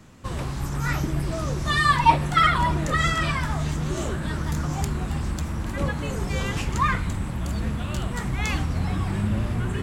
Ambience of a playground in the park
Recorded using Zoom H6 XY configured microphones with 120-degree wideness on both mics with a camera stand holding it.
It was on Monday evening, less wind and not too many people in the park. The park is near to a road, and the languages that you can hear are of Malay, English, and Chinese. This recording aims to record the ambient sound mainly at the playground area, and natural interaction of parents with their children.
kids, field-recording, traffic, playground, parents, playing, youth, outdoor, children, evening, ambient, play, brunei, park